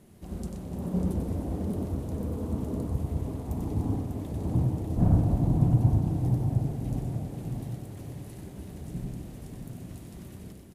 Long Rumbling Thunder
A thunderstorm with some soft rain and a lengthy rumbling thunder about half-way through- the type of thunder that will rattle everything in your house.
If you feel like saying "thanks" by sending a few dollars my way you can definitely do that!
ambiance, ambience, ambient, atmosphere, authentic, field-recording, h4n, lightning, long-thunder, nature, rain, rainstorm, rolling-thunder, rumble, soft-rain, storm, strike, thunder, thunder-storm, thunderstorm, weather, wind